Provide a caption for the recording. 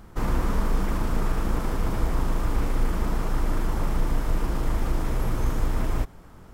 0047 Quite street birds and some cars
Quiet street, birds, some cars and trucks, some people
20120116
cars, korea, seoul, traffic, truck, voice